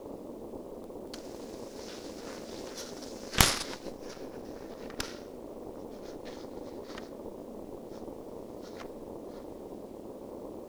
Sonic Snaps GEMSEtoy 30
sonic, sounds